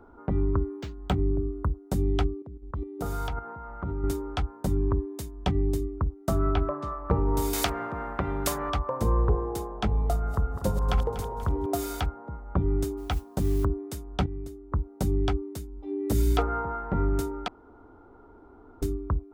Sunrise Session
It's sunrise & the party is slowly winding down.